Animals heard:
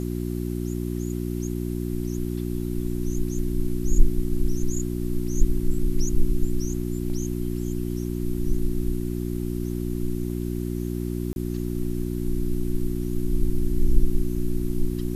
Rock Wren, White-crowned Sparrow, unidentified bird